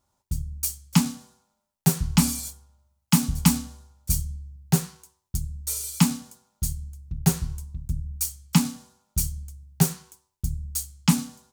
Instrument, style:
drum kit, funk